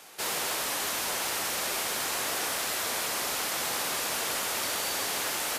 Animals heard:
Black-throated Green Warbler